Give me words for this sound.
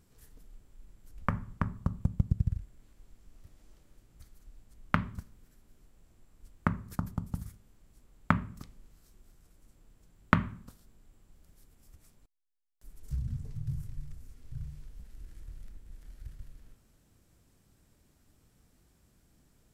Tennis ball rolling on a stone bathroom floor and inside a bathtub.
bathtub, tub, floor, ball, pd, bathroom, rolling, tennis, stone